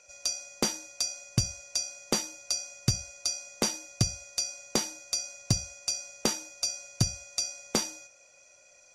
A drum pattern in 11/8 time. Decided to make an entire pack up.
pattern, 8, 08, full, 11-8, drum, 11, kit, 11-08